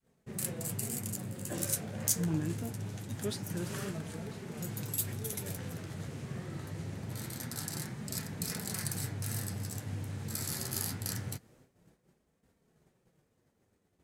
20091217.14.metal.scratching
soft scratching (finger nails and keys) on a big metal sculpture. Recorded in Seville (Plaza Nueva) during the filming of the documentary 'El caracol y el laberinto' (The Snail and the labyrinth), directed by Wilson Osorio for Minimal Films. Shure WL183 capsules, Fel preamp, Olympus LS10 recorder.
ambiance, city, field-recording, metal, seville